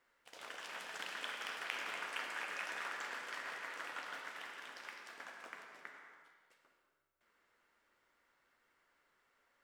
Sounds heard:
applause, crowd, human group actions